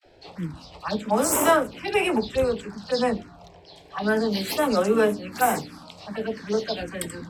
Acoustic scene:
restaurant